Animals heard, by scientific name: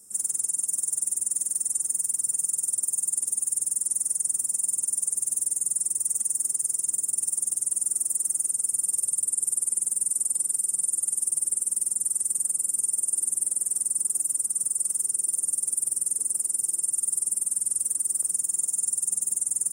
Tettigonia cantans